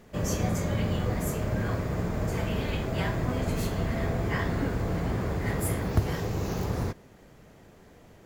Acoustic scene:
subway